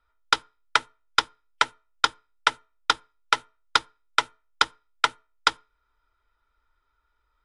Wittner 140 BPM
Wooden Wittner metronome at 140 BPM, approx 1 minute duration.
140-bpm, wittner-metronome